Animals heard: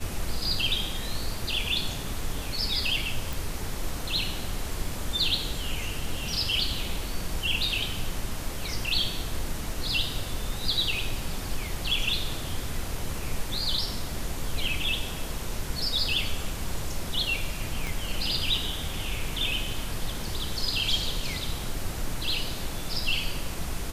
Eastern Wood pewee, Ovenbird, Red-eyed Vireo, Scarlet Tanager